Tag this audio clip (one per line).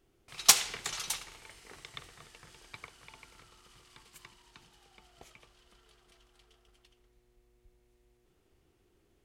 metal
off
switch
machine
clack